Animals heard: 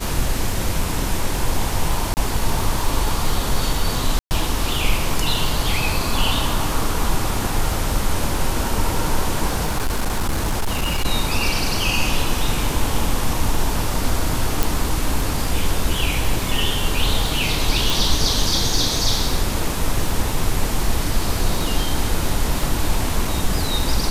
American Robin, Black-throated Blue Warbler, Black-throated Green Warbler, Ovenbird, Pine Warbler, Scarlet Tanager